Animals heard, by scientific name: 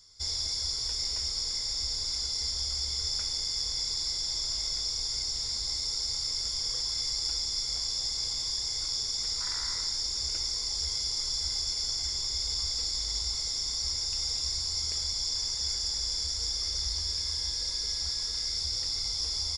Boana albopunctata